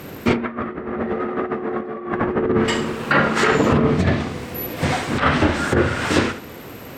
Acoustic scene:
elevator